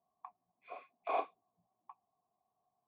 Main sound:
sniff